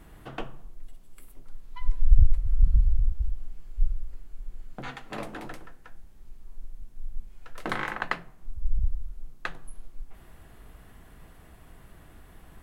a creaky door opening and closing several times.